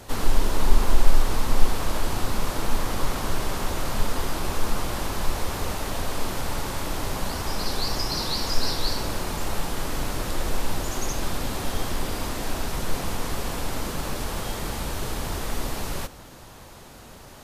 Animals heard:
Black-capped Chickadee, Common Yellowthroat